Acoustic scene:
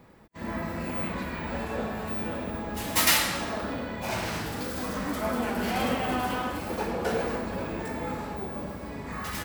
cafe